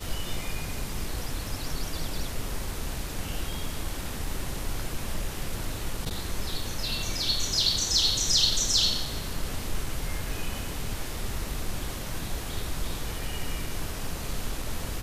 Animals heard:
Chestnut-sided Warbler, Ovenbird, Wood Thrush